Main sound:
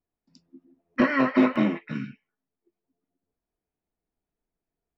throat clearing